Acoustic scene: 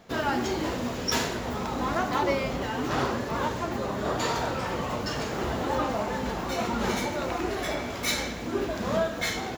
crowded indoor